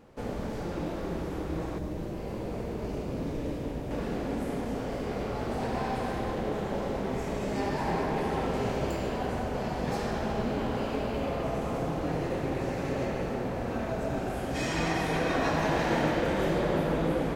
museum hall big echo group. group actually comes and goes (lucky me) so there's roomtone with distant crowd too.